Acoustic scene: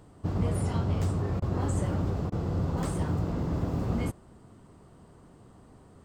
subway